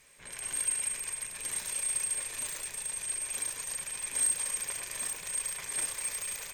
Some metal gears meshing with each other and turning.